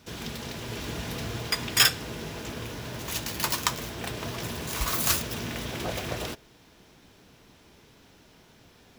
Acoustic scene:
kitchen